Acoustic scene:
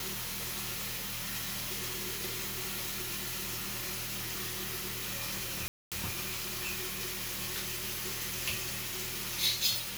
restroom